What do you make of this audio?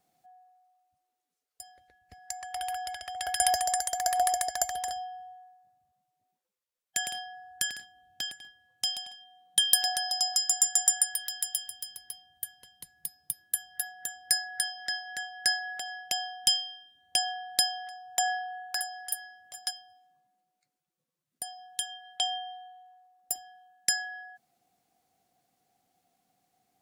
wine glass spoon wooden stick
Sounds of a wine glass being hit with a steel spoon and wooden stick, single hits and repetitive fast hits for imitating a bell of sorts. Going into nice overtones in the second part. CAUTION: may get noisy and ear-piercing ;)
I recorded this for my own sound design purposes (game SFX) and thought I would share it with anyone who may find it useful - if you do, please help yourself and enjoy!